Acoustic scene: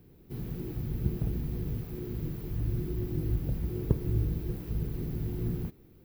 elevator